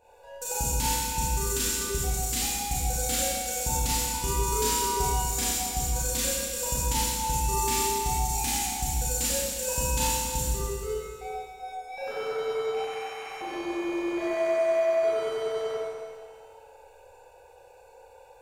shiz mtton
quick jam on minilogue and tr606
chiptune, dance, electro, electronic, fun, girl, high, high-pitched, improv, loop, minilogue, music, pitched, pop, punk, rave, square, synth, tr606, vocal, vox, wave, weird